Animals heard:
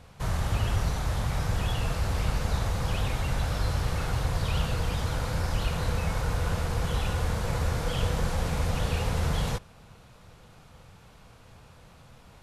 Gray Catbird, Ovenbird, Red-eyed Vireo